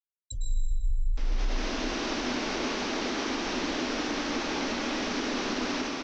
Unrelenting Shotgun
A nice shotgun sound that packs a punch
Recorded with Sony HDR-PJ260V then edited using Audacity and Flstudio